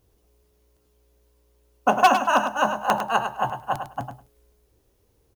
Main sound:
laughter